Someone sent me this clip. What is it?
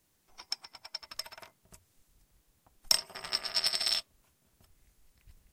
Bounce-BottleCapOnWood
metal bottle cap being dropped on hardwood desk
drop, bounce, wood, field-recording, bottlecap, desk